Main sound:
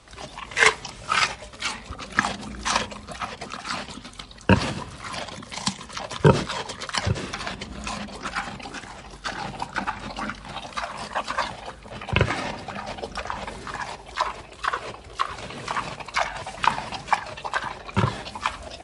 pig oink